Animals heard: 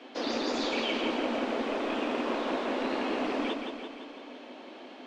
Chestnut-sided Warbler, Red-eyed Vireo